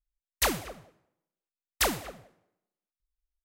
Large beam with significantly more attack
Have fun!
sci-fi, laser